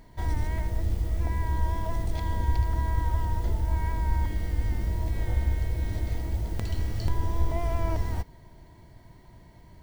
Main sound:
mosquito